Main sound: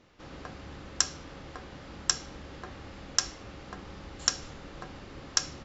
valve